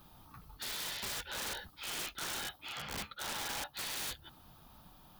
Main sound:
sniff